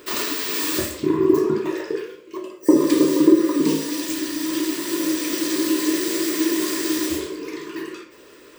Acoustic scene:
restroom